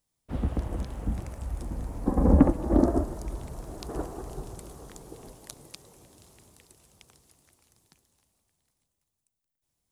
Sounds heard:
thunder, rain, water, thunderstorm